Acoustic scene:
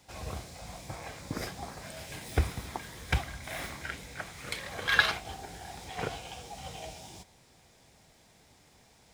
park